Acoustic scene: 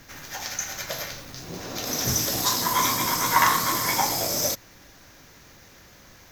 restroom